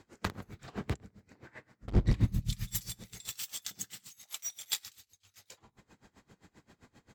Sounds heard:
door open close, footsteps, keychain